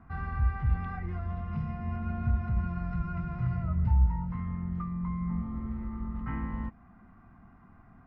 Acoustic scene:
car